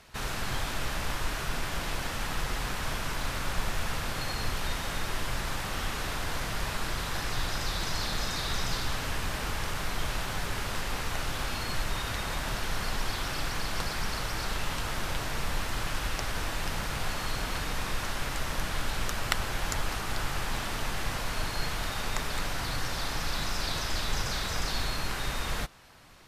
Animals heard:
Black-capped Chickadee, Ovenbird